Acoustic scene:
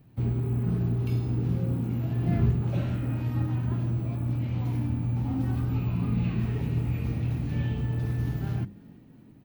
cafe